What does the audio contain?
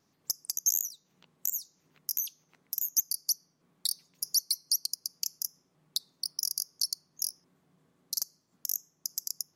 Bird Chirps
Many types of bird chirping, created by a wooden toy bird call recorded in studio.